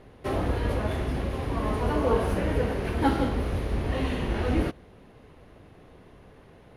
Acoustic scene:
subway station